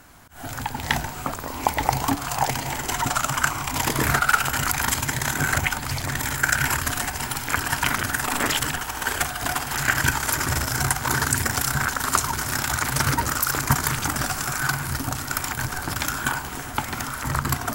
Warm flesh in a mechanical meat grinder(Eq,lmtr)
The sound of a mechanical, old meat grinder grinding ... flesh. In fact, there were boiled mushrooms. Yummy. Thus, not a single living thing was harmed during this recording. My stomach too.)))If it does not bother you, share links to your work where this sound was used. Recorded on a portable recorder Tasсam DR-05x
effects, game, violence, suspense, flesh, crunch, squish, slime, gore, squelch, movie, horror-fx, creature, bone, fx, blood, foley, meat, thrill, fear, sinister, zombie, cinematic, meat-grinder, film, monster, spooky, scary